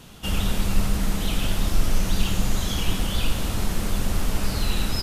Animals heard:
Black-throated Blue Warbler, Northern Parula, Red-eyed Vireo